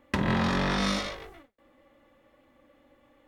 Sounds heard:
cupboard open or close, domestic sounds and home sounds